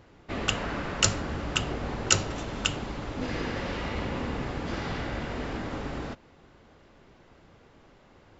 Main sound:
valve